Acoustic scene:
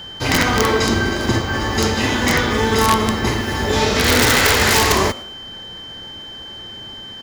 cafe